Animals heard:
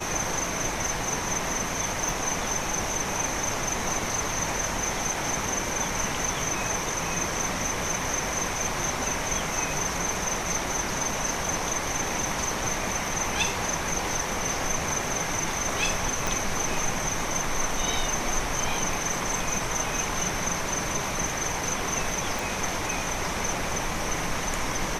Hamerkop